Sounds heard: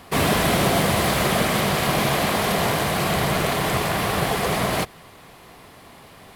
waves and surf, water, ocean